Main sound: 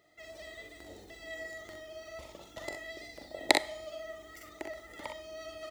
mosquito